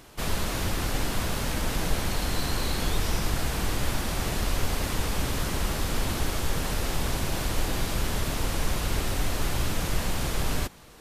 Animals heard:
Black-throated Green Warbler